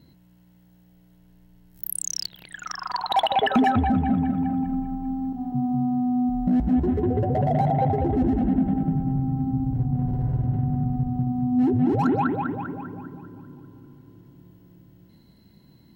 sound fx
sounds that were created during a mixing session. I cut out my favorite samples.
filter, echo, delay, sweep, effect